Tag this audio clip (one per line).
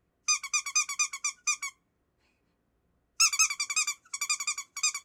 foley
squeak
squeaky-toy